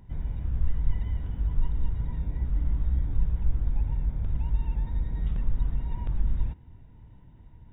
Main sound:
mosquito